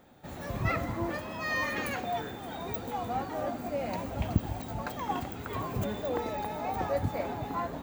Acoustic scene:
residential area